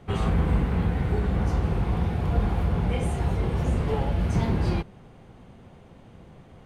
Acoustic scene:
subway